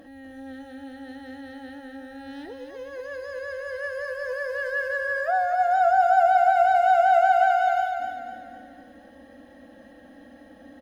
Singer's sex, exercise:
female, long tones